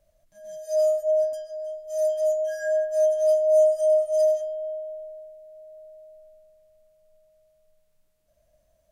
Sliding a finger around the rim of a wet wine glass, which is full of water.